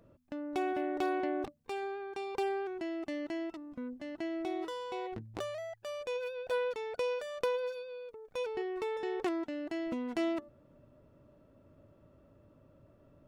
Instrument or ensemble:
acoustic guitar